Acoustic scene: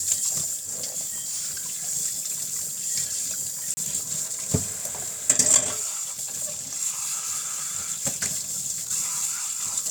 kitchen